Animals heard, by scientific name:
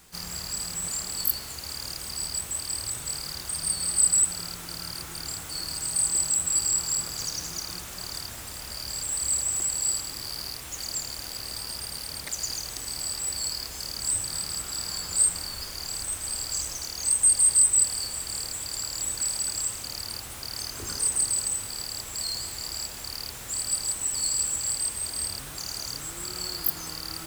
Nemobius sylvestris